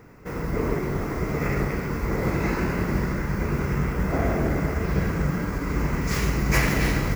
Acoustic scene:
elevator